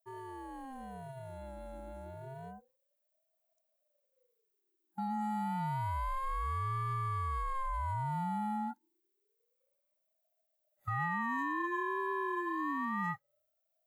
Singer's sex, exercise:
female, long tones